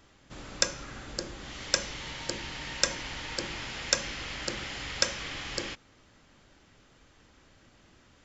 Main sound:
valve